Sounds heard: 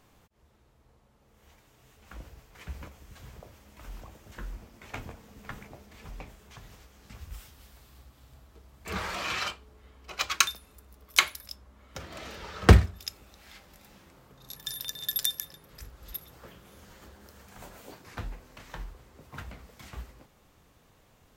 footsteps, keychain, wardrobe drawer open close